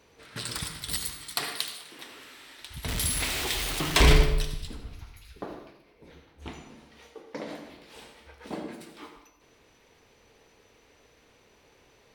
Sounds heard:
door open close, footsteps, keychain